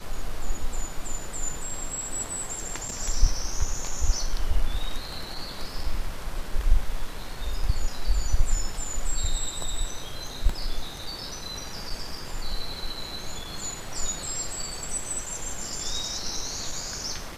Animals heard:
Black-throated Blue Warbler, Golden-crowned Kinglet, Northern Parula, Olive-sided Flycatcher, Winter Wren